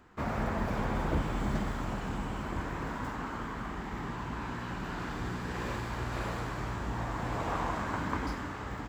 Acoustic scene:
street